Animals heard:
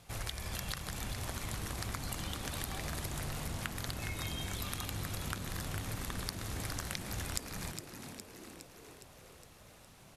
Blue Jay, Blue-headed Vireo, Wood Thrush